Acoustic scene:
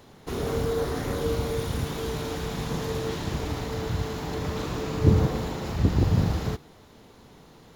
street